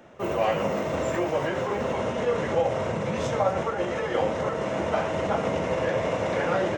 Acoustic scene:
subway